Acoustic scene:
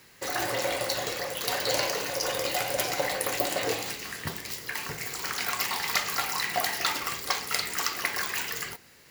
restroom